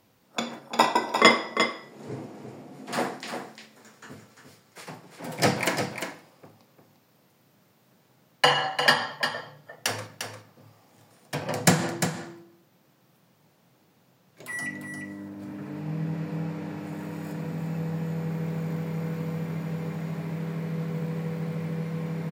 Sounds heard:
cutlery dishes, microwave, wardrobe drawer open close